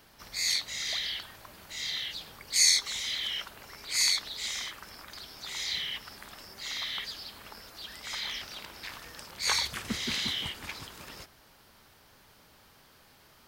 20090628.unknown.call.01
calls from an unseen bird, quite close. Recorded near Centro de Visitantes Jose Antonio Valverde (Donana, S Spain) using Sennheiser MKH60 + MKH30 > Shure FP24 > Edirol R09 recorder, decoded to mid/side stereo with Voxengo free VST plugin
ambiance, marsh, birds, field-recording, nature, donana, south-spain